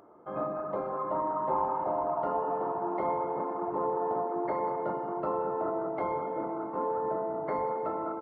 A short melody made using josefpres' Dark Loops samples.
This is a haunting yet peaceful melody. I imagine someone returning to the surface after a nuclear war, just for their geiger counter to bark up at them, in the barren wasteland that once used to be a bright, sprawling city just a few hours ago.